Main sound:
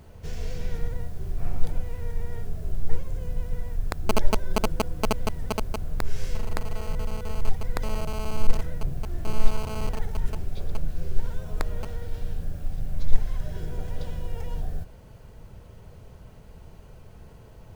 mosquito